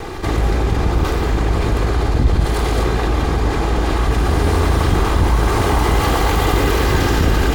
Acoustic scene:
residential area